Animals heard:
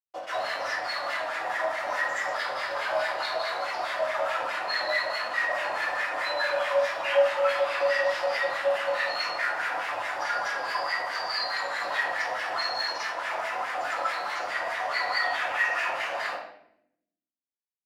Emerald-spotted Wood-Dove